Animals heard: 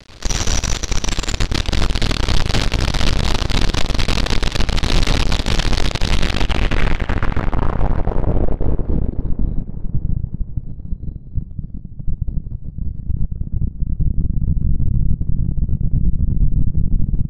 Winter Wren